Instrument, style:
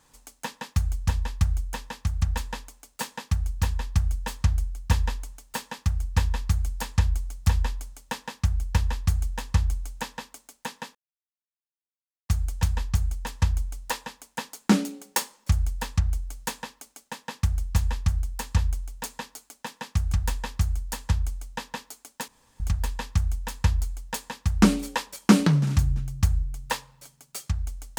drum kit, afrobeat